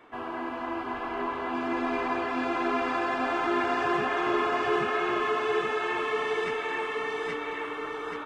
Trippy Dippy Fx
Guitar trippin on some psychedelics.
spaced, reverb, trippy, delay, guitar